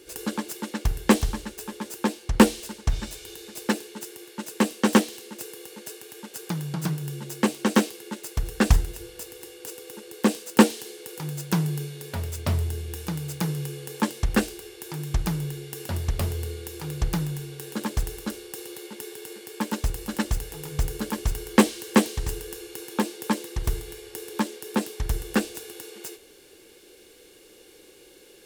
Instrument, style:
drum kit, jazz